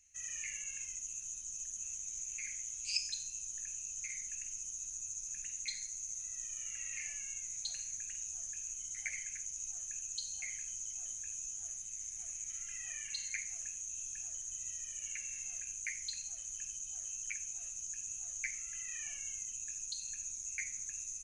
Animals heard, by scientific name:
Dendropsophus minutus, Dendropsophus nanus, Leptodactylus podicipinus, Physalaemus albonotatus, Physalaemus cuvieri, Pithecopus azureus